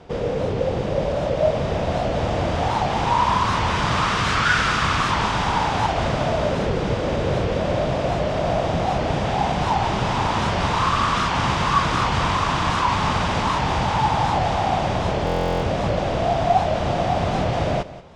White noise being modulated by a lowpass cutoff and resonance mixed with delay and reverb. No samples used.